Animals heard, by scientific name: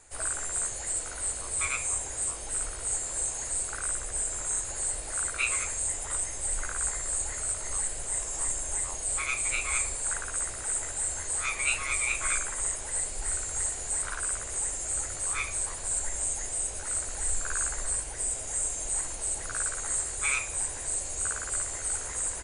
Boana albomarginata, Phyllomedusa distincta